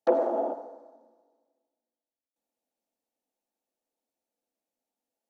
synth dark wood
hit snare thing
electronic, hit, percussion, snare